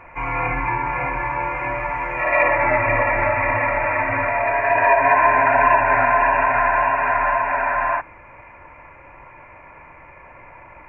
This sample is part of the "Space Machine" sample pack. 2 minutes of pure ambient deep space atmosphere. This one is more dark: lower frequencies and quite industrial.